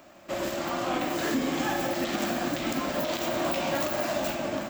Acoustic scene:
crowded indoor